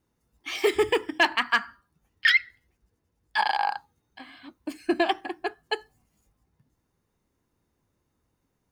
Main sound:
laughter